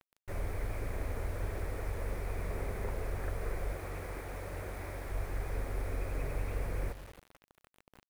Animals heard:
Eurasian Skylark